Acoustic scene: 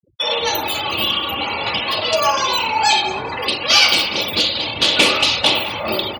restaurant